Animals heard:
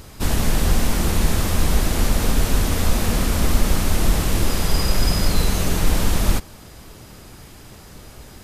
Black-throated Green Warbler